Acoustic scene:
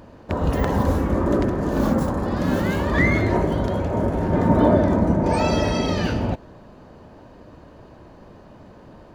residential area